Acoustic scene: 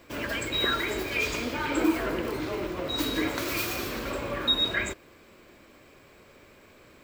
subway station